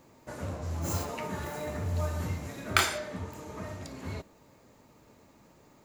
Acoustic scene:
restaurant